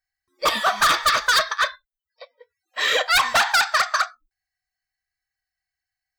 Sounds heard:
laughter, human voice